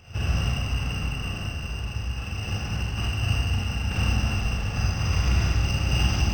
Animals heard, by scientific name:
Microcentrum rhombifolium